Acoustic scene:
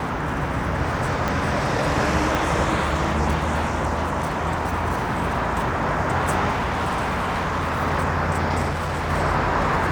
street